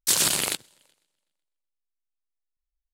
Quick Shuffle Sweep
Really quick card shuffle recorded into Logic Pro 9 with an SM58. Processed in Logic Pro 9 using some stereo imaging, compression, and delay.
design, broadcasting, effect